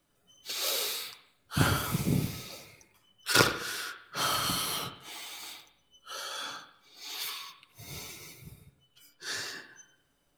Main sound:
sigh